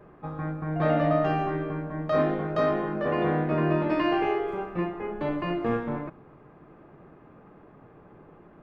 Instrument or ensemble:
solo piano